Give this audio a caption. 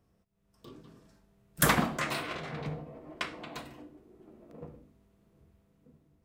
pinball-ball being launched by plunger
Ball being launched by the plunger of a 1977 Gottlieb Bronco Pinball machine. Recorded with two Neumann KM 184 in an XY stereo setup on a Zoom H2N using a Scarlett 18i20 preamp.